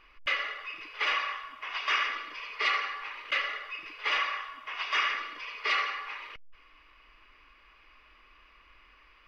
Garage Percussion Loops
Several loops and cuts from a recording of me making noise in my garage. Here's an idea of what's in my garage: For the percussion section of my garage orchestra, I have two of those really old-fashion metal garbage cans, with lids (together they make excellent drums;), about 10 steak skewers - which are fun to drop on the trashcan lids - , yard sticks and brooms. For the woodwinds, PVC pipes, a few short metal pipes. For the strings I have some cables to tie up then pluck, scrape and hit. That's about all... :)
noisy, industrial, lo-fi, percussive, loop, drums